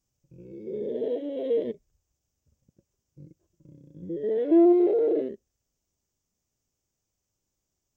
Some monster or ape voice.